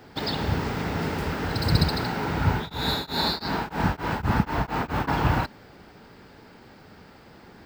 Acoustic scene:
street